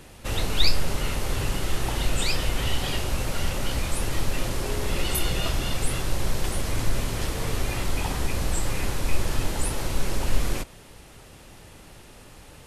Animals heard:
Azara's Spinetail, unidentified bird